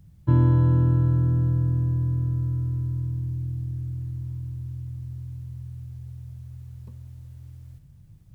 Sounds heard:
strum, guitar, plucked string instrument, musical instrument, music